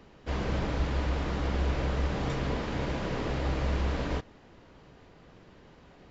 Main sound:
fan